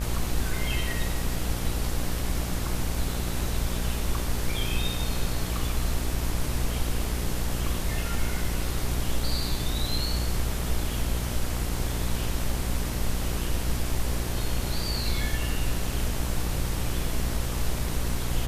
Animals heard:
Eastern Wood pewee, Wood Thrush